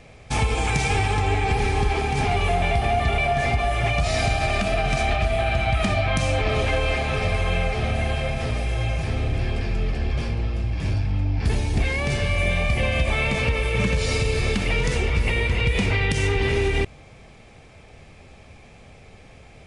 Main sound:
singing